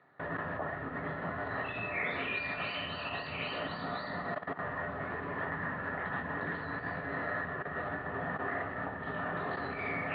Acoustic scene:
park